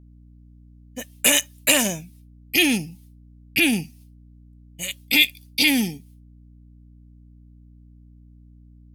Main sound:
throat clearing